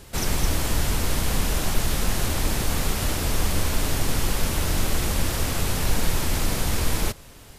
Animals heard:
Blackburnian Warbler